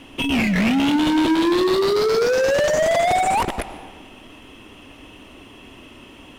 Up the slide
glitch, core, circuit-bent, rythmic-distortion, coleco, just-plain-mental, murderbreak, experimental, bending